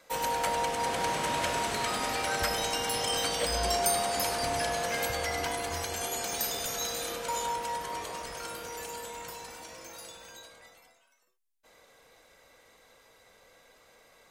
The Hourglass
I like to think of this sound as representing the story of someone, like Rip van Winkle, who falls asleep and wakes up many years.
Sounds used: